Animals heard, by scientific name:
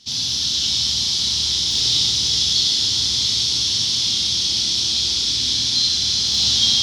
Neotibicen pruinosus